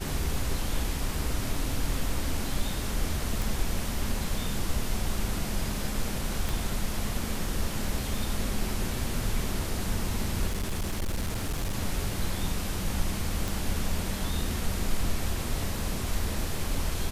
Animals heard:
Yellow-bellied Flycatcher